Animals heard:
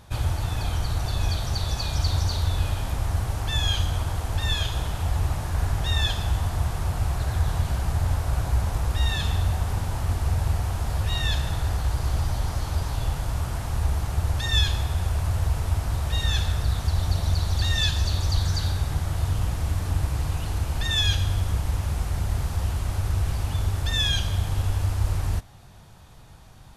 Blue Jay, Ovenbird